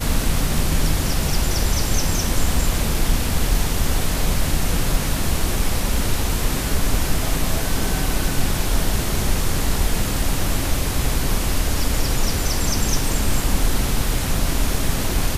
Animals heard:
Blackburnian Warbler